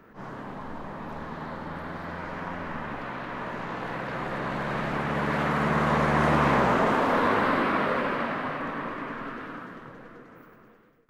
Vehicle Car Passby Exterior Mono
Passby Exterior - Peugeot 308.
Gear: Rode NTG4+.
peugeot, exterior, drive, automobile, vehicle, driving, 308, Car, motor, passby, zoom, engine, rode, h5, acceleration, idle